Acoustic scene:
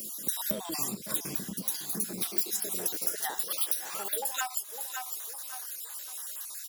restaurant